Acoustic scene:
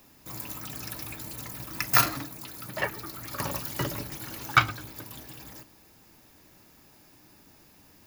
kitchen